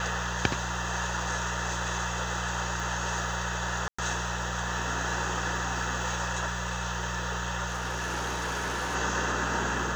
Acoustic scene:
bus